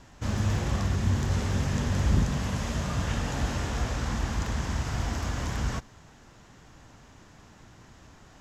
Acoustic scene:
street